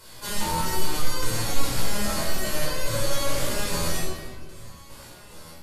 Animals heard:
Common Potoo